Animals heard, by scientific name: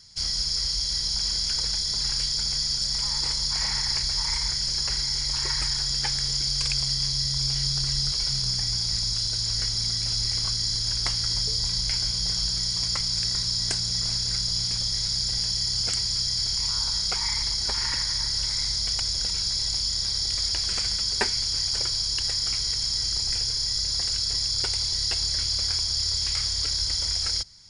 Boana albopunctata